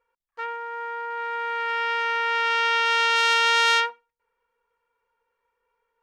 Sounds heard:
trumpet, brass instrument, musical instrument, music